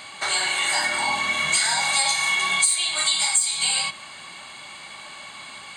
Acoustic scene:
subway